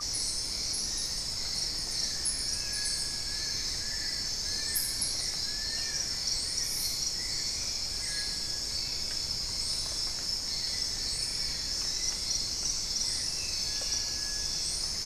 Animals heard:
Black-faced Antthrush, Cinereous Tinamou, Long-billed Woodcreeper, Plain-winged Antshrike